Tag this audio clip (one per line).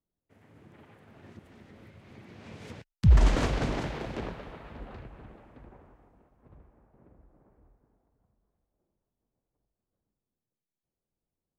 missile-strike
war
explosion
remix
fx
bomb
foley
sound-design
attack
sound-effect